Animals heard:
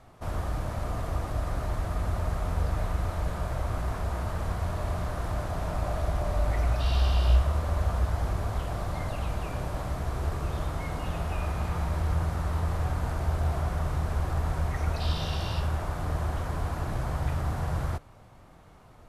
Red-winged Blackbird